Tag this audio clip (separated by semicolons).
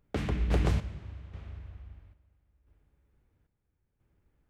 achievement; celebrate; complete; epic; fantasy; fear; frightening; frightful; game; gamedev; gamedeveloping; games; gaming; horror; indiedev; indiegamedev; jingle; rpg; scary; sfx; terrifying; video-game; videogames; win